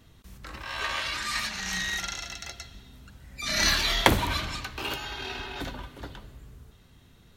I recorded this classic creaking door opening, pausing, and then slamming shut at a campground in Wisconsin.
creepy-door-opening, door-slam